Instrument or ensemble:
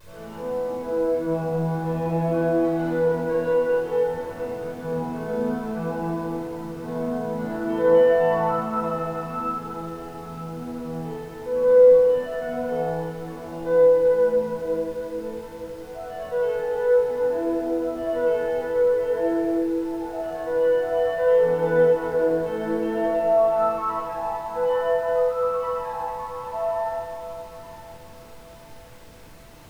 solo piano